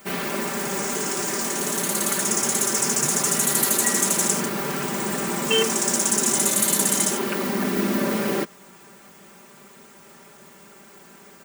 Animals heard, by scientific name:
Chorthippus biguttulus